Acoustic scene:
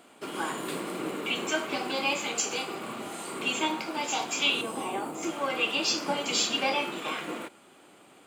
subway